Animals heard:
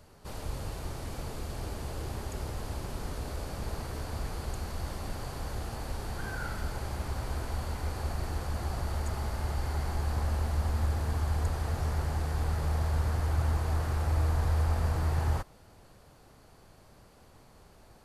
American Crow